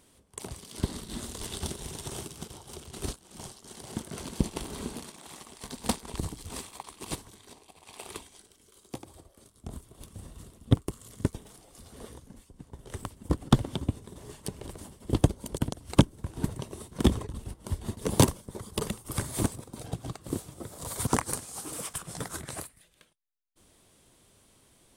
extracting an item out of a small cardboard box with microphone inside the box